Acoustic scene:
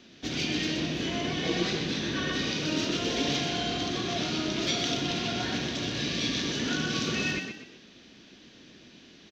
crowded indoor